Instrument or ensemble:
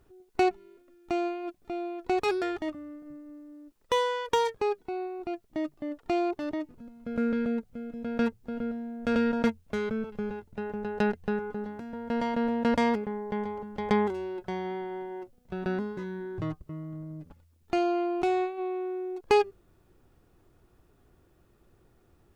acoustic guitar